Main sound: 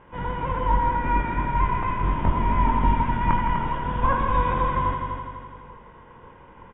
mosquito